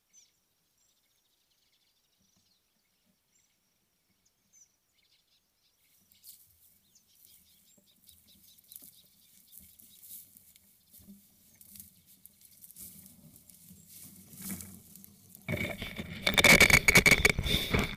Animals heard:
Scarlet-chested Sunbird